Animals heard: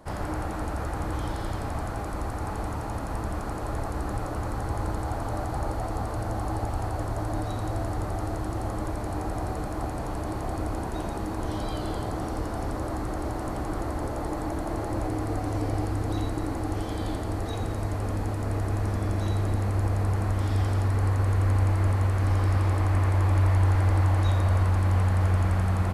American Robin, Gray Catbird